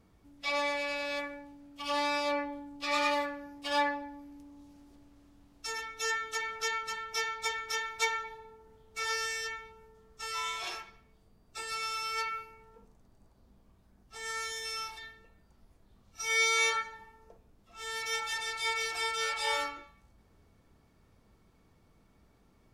I recorded as 2 females and myself took turns playing and torturing a violin.